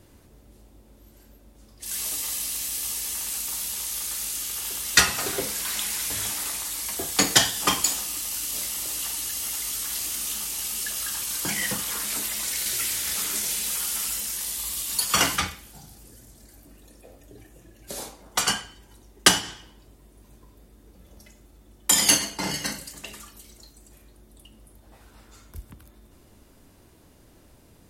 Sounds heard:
cutlery dishes, running water